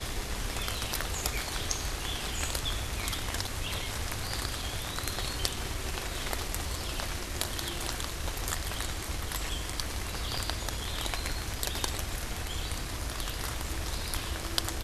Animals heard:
Eastern Wood-Pewee, Gray Catbird, Red-eyed Vireo